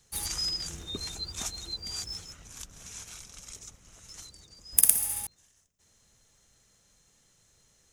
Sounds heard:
chirp and tweet, bird vocalization and bird call and bird song, bird, wild animals, animal